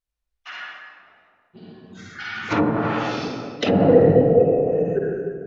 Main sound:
cough